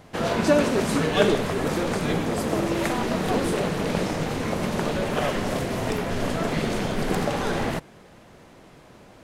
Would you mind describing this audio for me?
Evening at Stephansplatz in the city of Vienna, Austria. Open air ambience, people chatting in several languages, footsteps, distant church bells, some notes from a saxophonist improvising in the distance, girls laughing. XY recording with Tascam DAT 1998, Vienna, Austria